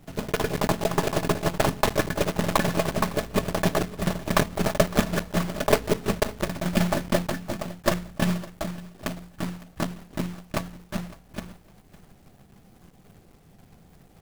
Sink drain - Genzano
Audio recording of the discharge of a defective sink in an attic in the country. The gurgling sound is transformed into a slowing down of the chiming of water in the pipes, which seems almost no end...
Registrazione dello scarico difettoso di un lavandino in una soffitta del paese. Il gorgoglio si trasforma in un rallentando di rintocchi dell'acqua nelle tubature, che sembra quasi non finire...
water, drain